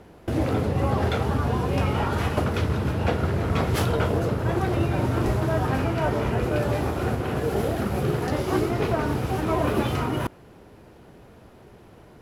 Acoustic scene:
crowded indoor